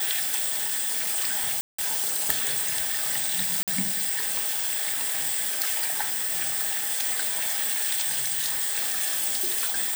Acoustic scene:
restroom